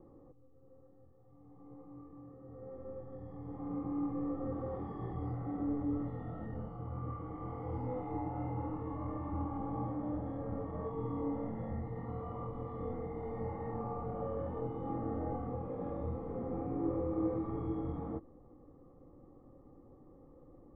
Still random frequency transformed with plugins. This time it's a saw waveform moduled by a sine LFO. Add a little of this and a little of that. Make me thing at a the sound of the rain on a strange planet!
aliens, ambience, artificial, computer, design, digital, electronics, fantasy, FX, machine, noise, robot, science-fiction, sci-fi, space, weird